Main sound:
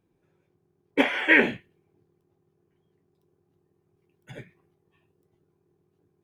cough